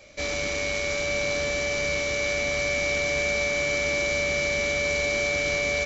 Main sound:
pump